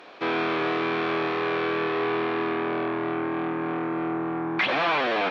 Heavy rock type of riff with the flange cranked and kicking into the hammer ons. Probably good for a beginning or transition when you need something heavy but not super heavy. Think arena rock in a way.